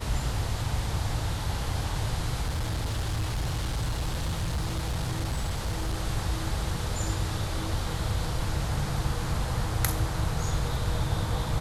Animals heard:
Black-capped Chickadee